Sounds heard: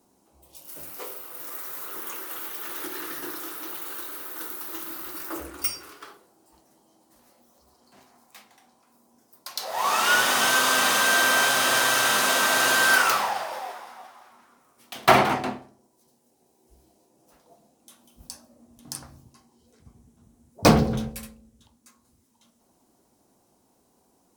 door open close, footsteps, running water